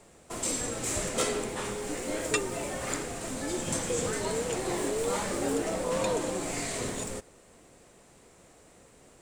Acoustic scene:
restaurant